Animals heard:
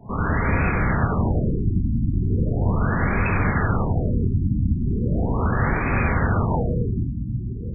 Erckel's Francolin, Eurasian Skylark, Hawaii Amakihi, Warbling White-eye